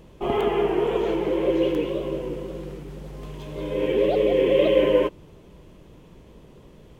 Wobble Choir 1
Found on an old Tascam 244 tape, fuzzy choir sounds. Possibly recorded from a knackered Echoplex tape, I can't recall.
tape, found